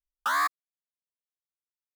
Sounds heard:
alarm